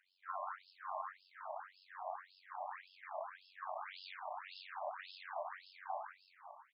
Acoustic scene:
subway